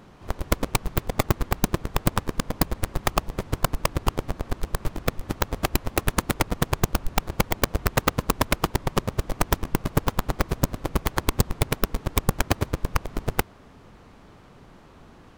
A record crackle I built in Audacity. The year and rpm are in the file name.